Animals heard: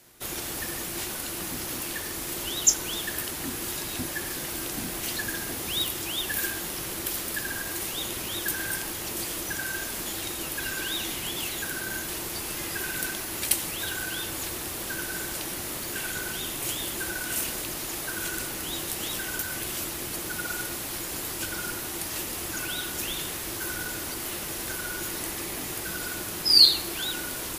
Mocking Cliff-Chat, Red-backed Scrub-Robin